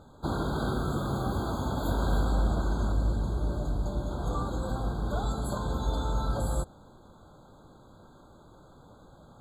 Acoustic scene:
street